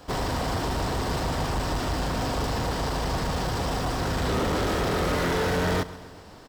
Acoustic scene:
street